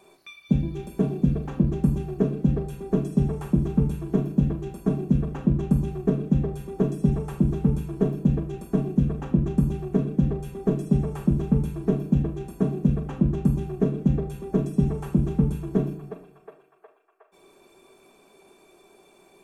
A little Shoetbeat